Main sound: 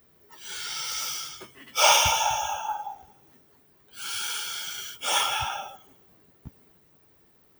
sigh